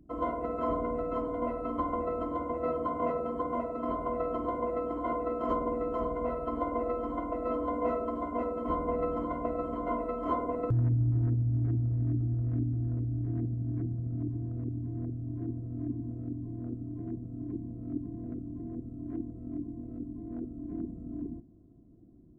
Making weird sounds on a modular synthesizer.
analog, electronic, modular, noise, synth, synthesizer, synth-library, weird